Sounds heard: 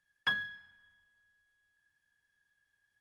piano, keyboard (musical), musical instrument, music